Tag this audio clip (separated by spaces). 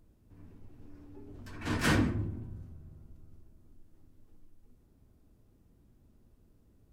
open elevator close opening machine lift inside